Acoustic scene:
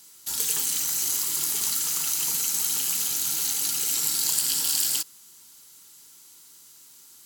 restroom